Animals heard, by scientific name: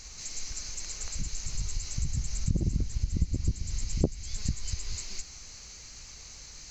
Tettigettalna argentata